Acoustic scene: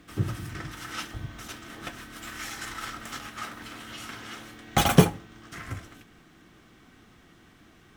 kitchen